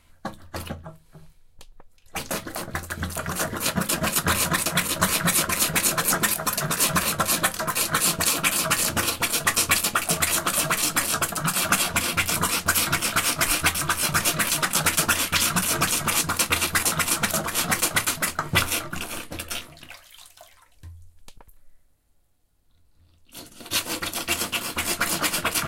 the sound of plunger in a sink with water